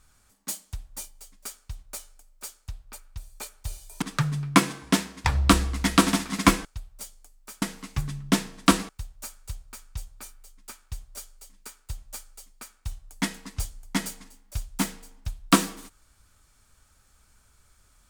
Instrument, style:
drum kit, neworleans